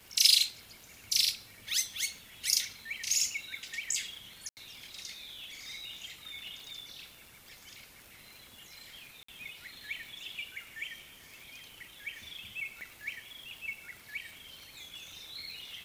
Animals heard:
White-browed Robin-Chat